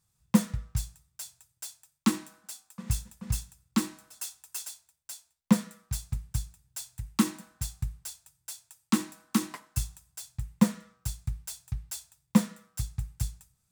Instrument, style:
drum kit, hiphop